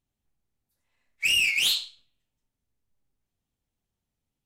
A whistle to call an animal or a person.